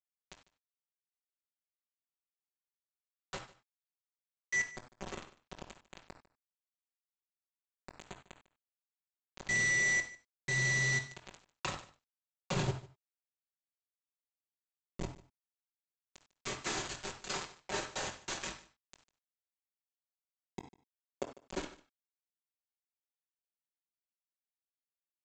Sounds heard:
cutlery dishes, footsteps, microwave